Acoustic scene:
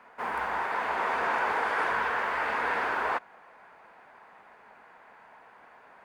street